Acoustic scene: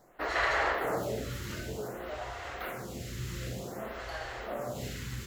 restaurant